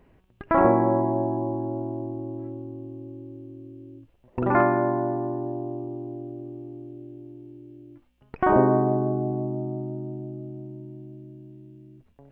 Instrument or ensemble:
electric guitar